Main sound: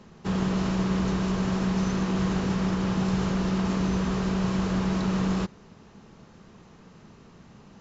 pump